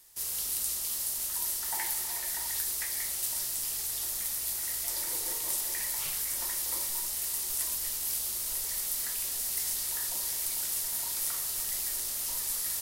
Raw audio of a shower being turned on, left for about 30 seconds, and then turned off and the remaining water being drained. The recorder was about 1.5 meters away from the shower.
An example of how you might credit is by putting this in the description/credits:
The sound was recorded using a "H1 Zoom recorder" on 29th August 2016.
Shower, Running, Wet, Water, Bathroom